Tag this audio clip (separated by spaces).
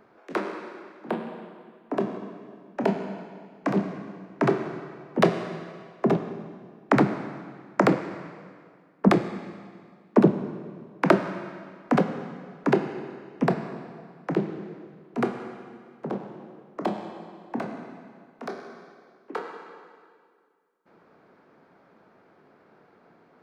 footsteps foot stereo hall layer floor feet wood boots boot walking synthesis reverb walk steps binaural